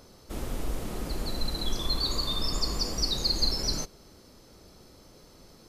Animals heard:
Hairy Woodpecker, Winter Wren